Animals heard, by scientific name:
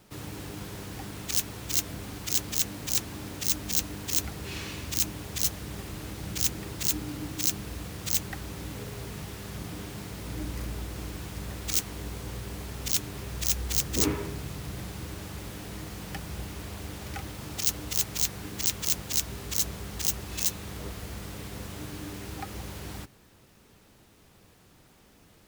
Tessellana lagrecai